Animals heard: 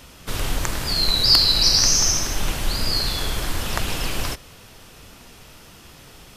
Black-throated Blue Warbler, Eastern Wood pewee, Ovenbird, Red-eyed Vireo